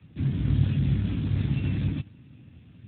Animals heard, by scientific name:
Poecilimon chopardi